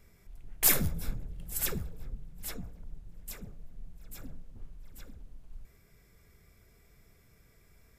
Laser two
Another metallic laser sound with quite a long echo. Little bit darker than the first one.
Made with a metal Springy. Recorded indoors, with Zoom H4.
shoot, lazer, hard, gun, zap, shooting, echo, shot, weapon, laser, metallic